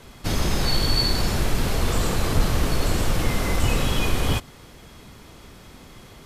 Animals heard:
Black-throated Green Warbler, Hermit Thrush, Winter Wren